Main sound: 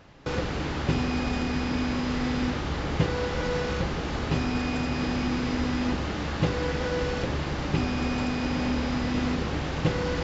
slide rail